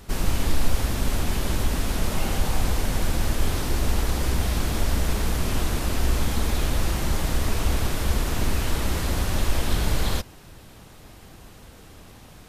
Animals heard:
Ovenbird